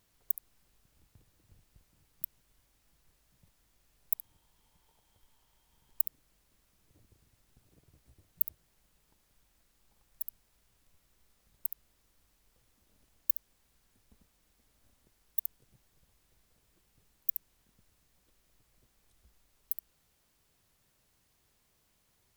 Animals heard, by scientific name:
Leptophyes laticauda